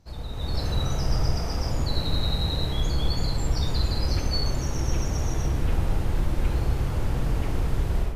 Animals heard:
Eastern Wood pewee, Winter Wren